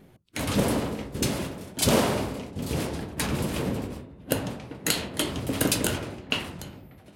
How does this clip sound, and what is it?
metal-free-long
Metal rumbles, hits, and scraping sounds. Original sound was a shed door - all pieces of this pack were extracted from sound 264889 by EpicWizard.
bell, blacksmith, clang, factory, hammer, hit, impact, industrial, industry, iron, lock, metal, metallic, nails, percussion, pipe, rod, rumble, scrape, shield, shiny, steel, ting